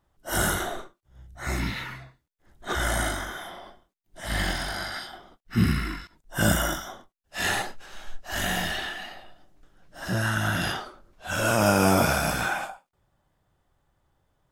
Raspy Gasps and Sighs
Gasps and sighs with a low raspy voice. Variations available.
Gasp, Gasping, Gasps, OWI, Raspy, Sighs, Voice